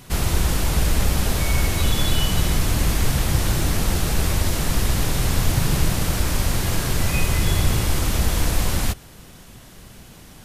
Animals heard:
Hermit Thrush